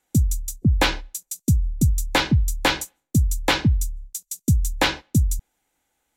beat2 90BPM
dance, stabs, broadcast, music, loop, drop, chord, move, dancing, background, stereo, club, sample, sound, rap, part, interlude, pattern, beat, intro, disco, podcast, radio, pbm, instrumental, trailer, mix, jingle, hip-hop